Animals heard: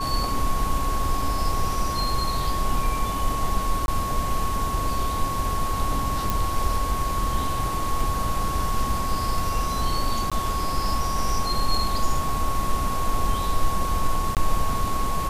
Black-throated Green Warbler, Blue-headed Vireo, Hermit Thrush